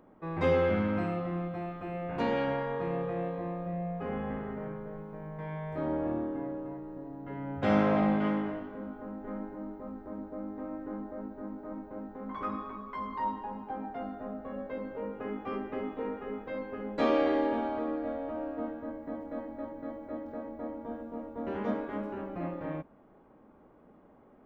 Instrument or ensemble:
solo piano